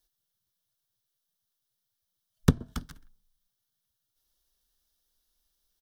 Revolver Drop 2
gun is dropped on hard surface
impact, hit